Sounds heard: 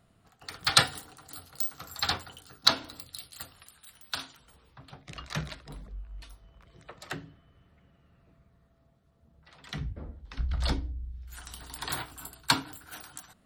door open close, keychain